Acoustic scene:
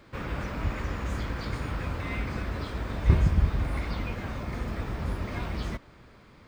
street